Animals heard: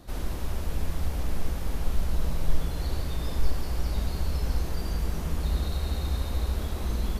Winter Wren